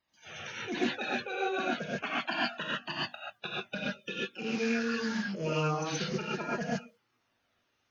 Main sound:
laughter